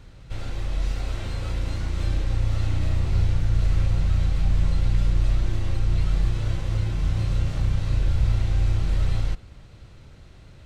Great for suspense scenes and movies. Increasing.